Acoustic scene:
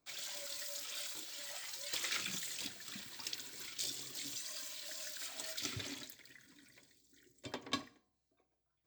kitchen